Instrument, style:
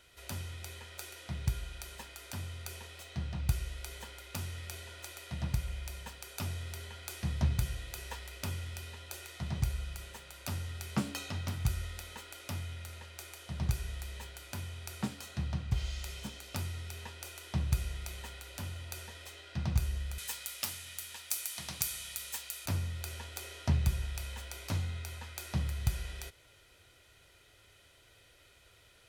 drum kit, latin